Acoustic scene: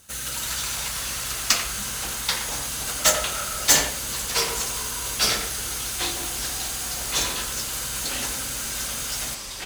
kitchen